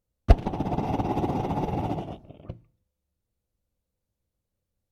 Gas furnace - Ignition happy
Gas furnace is ignited and starts to burn and sounds happy.
1bar, 80bpm, blacksmith, fire, flame, gas, ignition, metalwork